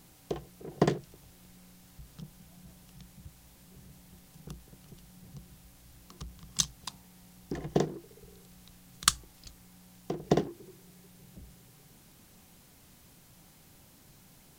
Unloading Magazine
Unloading the magazine for a Smith and Wesson 9MM
Ammo, gun, pistol, Smith-Wesson, Unloading